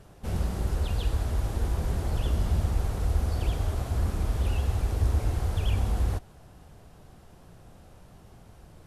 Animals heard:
Red-eyed Vireo